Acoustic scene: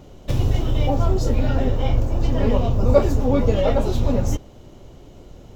bus